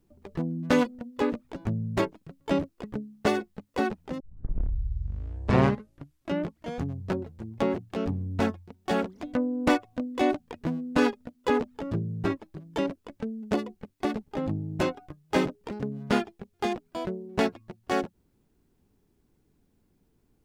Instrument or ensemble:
acoustic guitar